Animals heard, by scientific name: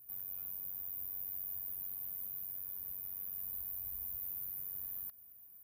Ruspolia nitidula